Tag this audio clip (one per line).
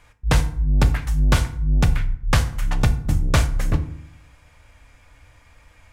120bpm
acid
beat
b-line
break
dance
electronic
loop
tune